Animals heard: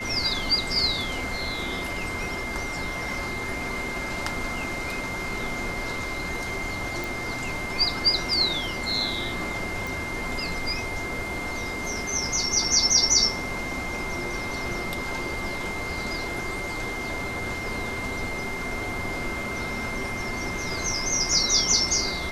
Common Tody-Flycatcher, Rufous-collared Sparrow, Slate-throated Redstart, Yellow-backed Oriole